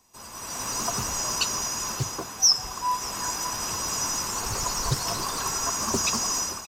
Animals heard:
Tropical Boubou, White-bellied Tit